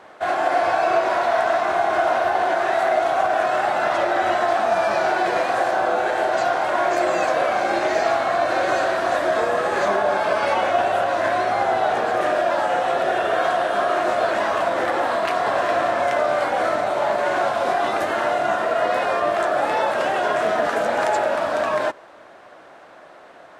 this is a recording of a protest from the arab spring in Tunisia